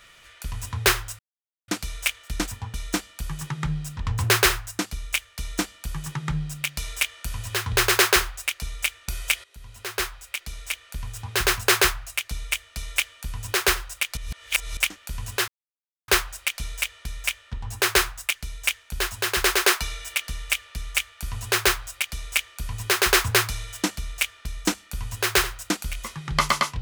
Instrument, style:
drum kit, latin